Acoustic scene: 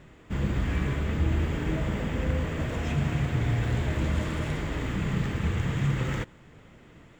street